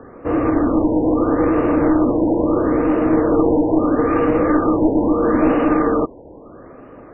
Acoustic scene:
subway